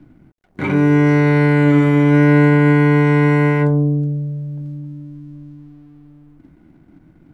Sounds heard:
bowed string instrument, musical instrument, music